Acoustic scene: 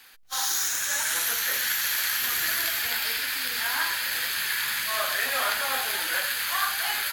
restaurant